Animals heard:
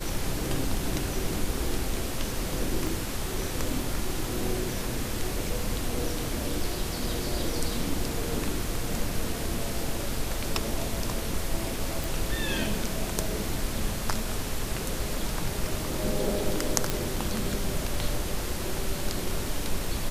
Blue Jay, Ovenbird, Red Crossbill